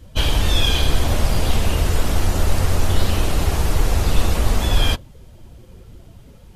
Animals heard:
Blue Jay, Red-eyed Vireo